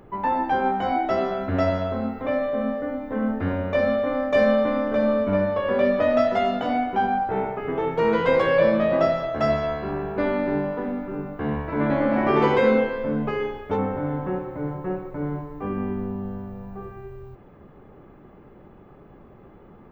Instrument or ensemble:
solo piano